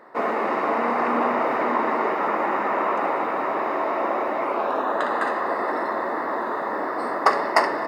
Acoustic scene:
street